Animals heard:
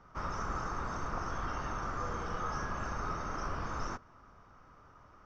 Undulated Tinamou, unidentified bird